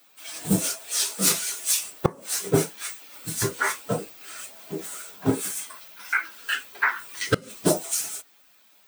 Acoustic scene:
restroom